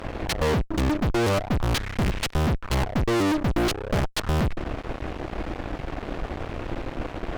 Groove 1-Audio
Made in Ableton with various synths and effects. groove synth fat layer beat phat 124bpm
1, beat, clean, club, dance, deep, dry, filler, groove, heavy, loop, synth